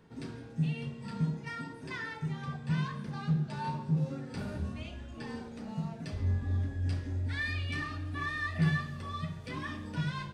fairytale dalang
An unusual sound - a female dalang (puppeteer/director) performing part of the ramayana shaddow puppet epic near Tembi, Cental Java. Recorded using H4 Zoom internal mic.
ramayana, puppet, indonesia, wayang-kulit, dalang